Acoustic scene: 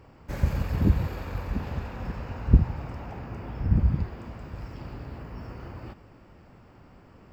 street